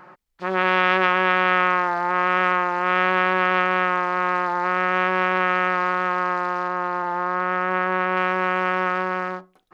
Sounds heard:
trumpet, brass instrument, musical instrument, music